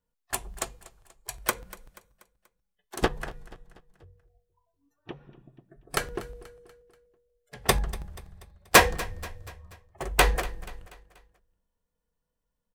The sound of pressing buttons on an old cassette player
Casette, Click